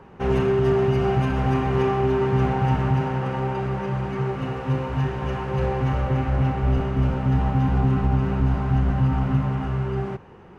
A strange synthscape.
field-recording, processing, synthesis, synthscape, synth